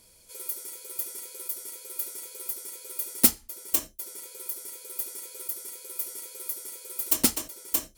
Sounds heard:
hi-hat, cymbal, percussion, musical instrument, music